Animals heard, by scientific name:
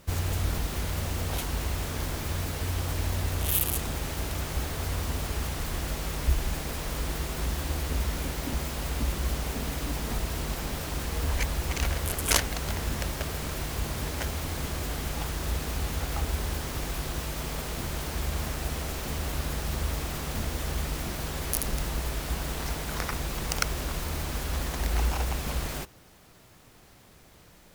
Chorthippus acroleucus